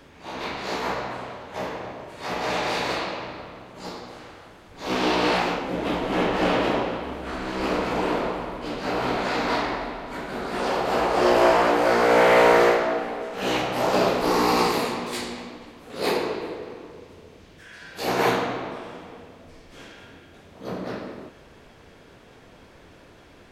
2016-11-17 horrible sound
Just an obnoxious construction sound in my apartment building. Recorded in the tile hallway with the perspective getting a little bit closer over the course of a minute. Recorded using internal mics of a Tascam DR-44WL. Edited in Samplitude.
buffer, grinder, spaceship